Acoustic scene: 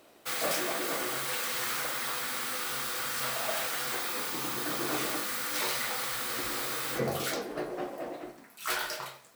restroom